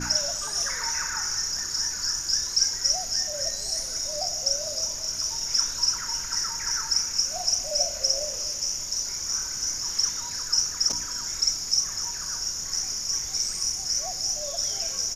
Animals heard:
Black-tailed Trogon, Cobalt-winged Parakeet, Collared Trogon, Forest Elaenia, Plumbeous Pigeon, Pygmy Antwren, Russet-backed Oropendola, Thrush-like Wren, Undulated Tinamou, Wing-barred Piprites, unidentified bird